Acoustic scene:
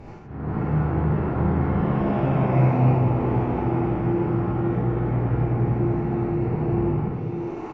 street